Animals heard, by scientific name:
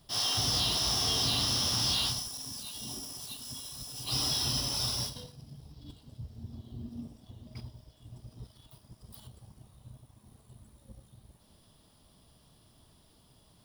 Neotibicen pruinosus